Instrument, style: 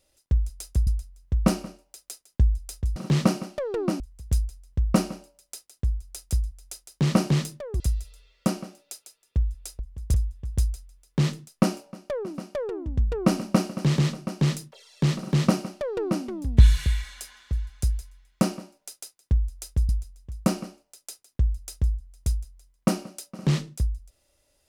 drum kit, hiphop